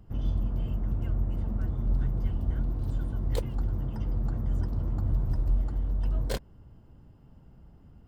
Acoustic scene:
car